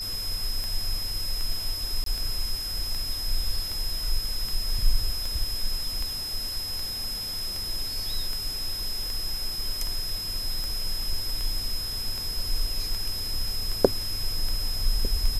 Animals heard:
Hawaii Amakihi